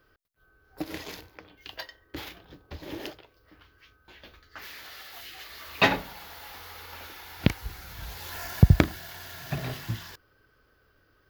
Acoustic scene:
kitchen